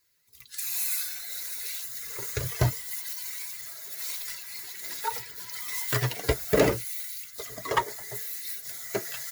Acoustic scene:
kitchen